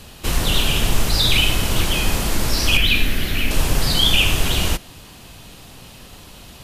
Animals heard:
Red-eyed Vireo